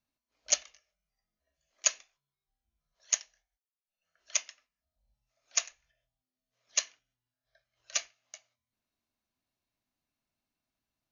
hedge hand clippers
Hedge clippers (hand operated vs motorized) for Foley sfx. (These hedge clippers are from my shed)
hedge, foley, trimmers, tool, garden, tools, hand, clippers